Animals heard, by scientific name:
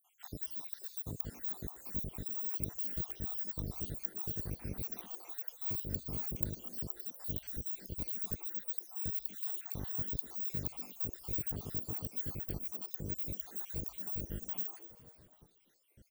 Isophya kraussii